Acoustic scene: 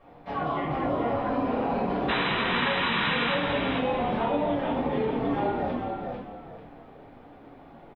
cafe